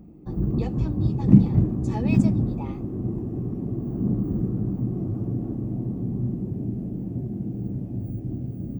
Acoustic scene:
car